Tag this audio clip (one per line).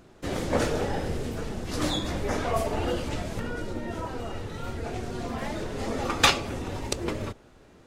lunch
lunchroom
room
squeak